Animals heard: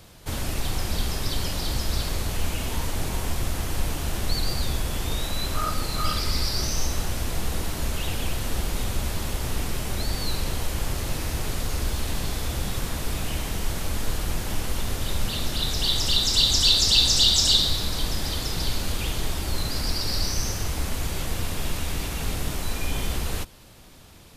Black-throated Blue Warbler, Common Raven, Eastern Wood pewee, Ovenbird, Red-eyed Vireo, Wood Thrush